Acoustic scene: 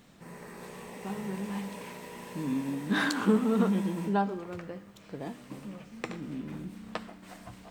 crowded indoor